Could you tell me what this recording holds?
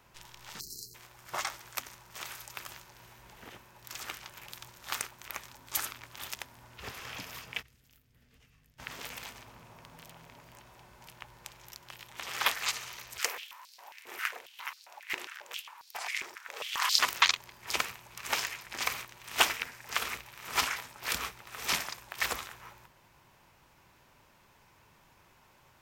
I recorded this sound back in 2007. This was made by smashing a few bananas onto a desk.